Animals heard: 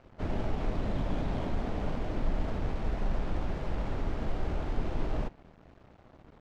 Purple Finch